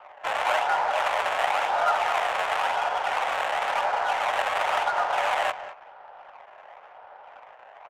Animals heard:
Black-capped Chickadee, Canada Goose, Northern Flicker, Song Sparrow